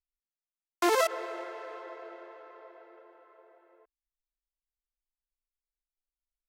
A success sound made by FLStudio with a little reverb. Can be used for a computer sound when you do something right or ortherstuff like that.
computer, digital, future, machine, sfx, sounddesign, Success